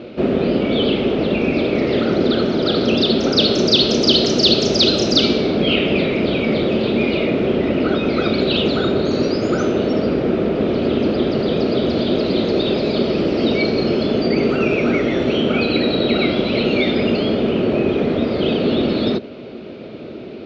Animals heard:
American Crow, Black-throated Blue Warbler, Blue-headed Vireo, Brown Creeper, Chestnut-sided Warbler, Ovenbird, Red-eyed Vireo, Rose-breasted Grosbeak, Winter Wren